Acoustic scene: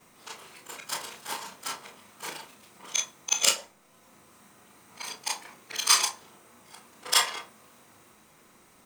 kitchen